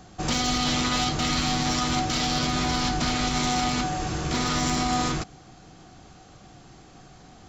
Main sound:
slide rail